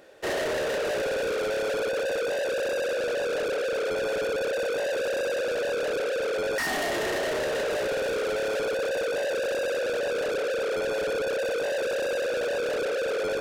Distorted sin wave scream 1 [LOUD]
sine, distortion, vst, sfx, flstudio, noisy, distorted, loud, experimental, hardcore, gabber, noise, dark, hard, processed